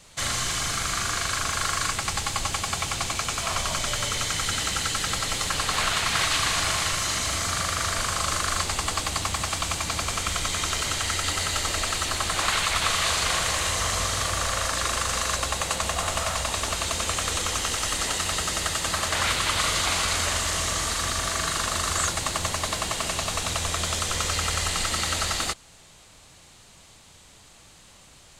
We awaked to next door douse with a round sprinkler at peep of day. ( grassland + one shrub)
douse, garden